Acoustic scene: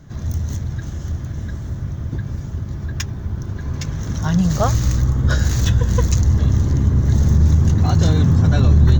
car